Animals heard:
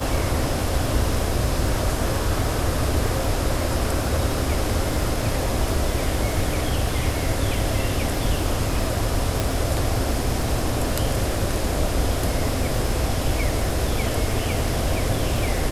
Northern Cardinal